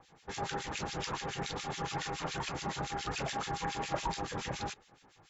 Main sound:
pump